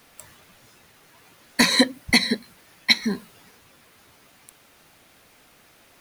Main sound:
cough